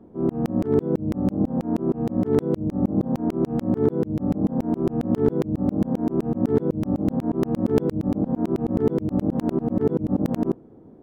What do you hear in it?
rhodes chord fades
I recorded some chords on my Fender Rhodes into Logic and faded them. Then I took the different fade files and put them in order from short to long and back.